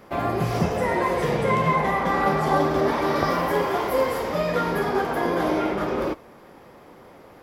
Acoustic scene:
crowded indoor